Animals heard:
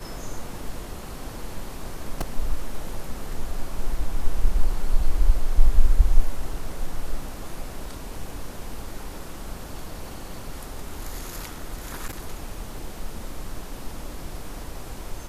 Black-throated Green Warbler, Dark-eyed Junco